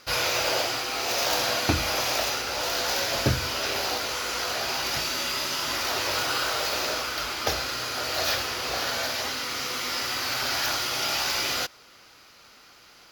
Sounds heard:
vacuum cleaner